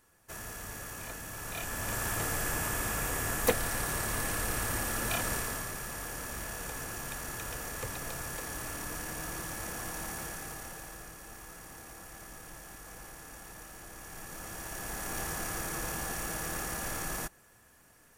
Computer - Laptop - CD - Spin up
Laptop CDROM drive spins up, spins down, resets head, spins up again, and reads disk.
computer, spinup, laptop